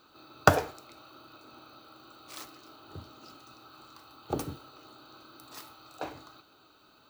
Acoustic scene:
kitchen